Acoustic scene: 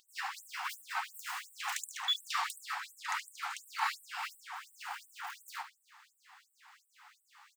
bus